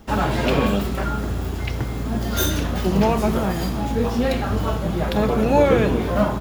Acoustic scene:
restaurant